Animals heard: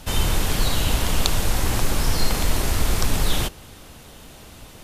Blue-headed Vireo, Hermit Thrush